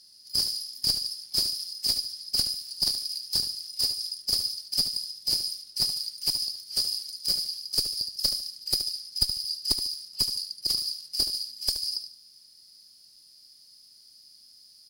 Sleighbells On Beat Phase Corrected
Stereo (large diaphragm condenser (SCM900) and dynamic (SM58) with slight phase adjustment. 122 bpm with tempo embedded with file from Presonus Studio One. Single 'beat' of the bells on tempo.